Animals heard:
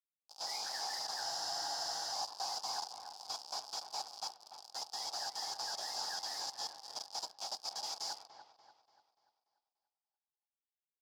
Common Bulbul